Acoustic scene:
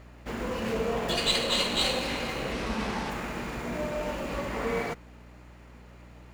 subway station